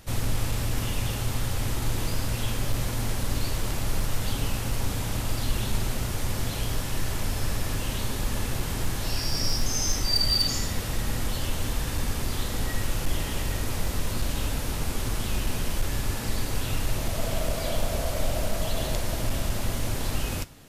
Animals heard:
Black-throated Green Warbler, Red-eyed Vireo